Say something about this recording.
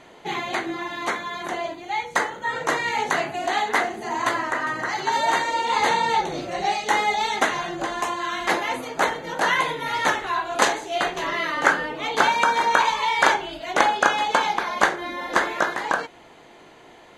SUDAN SONGS EL OBEID
Mono. Recorded with basic Uher tape-recorder. In El-Obeid, Sudan, women and men (Zandé ?) sing several types of songs.
voices, clapping, field-recording, songs, Sudan, Soudan, people, guttural